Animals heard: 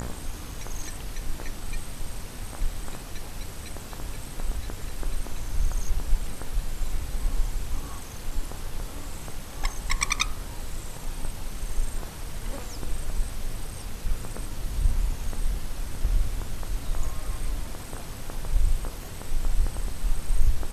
Long-toed Lapwing